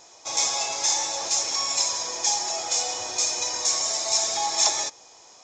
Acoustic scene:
car